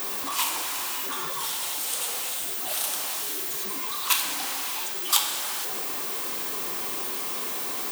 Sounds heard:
chewing and mastication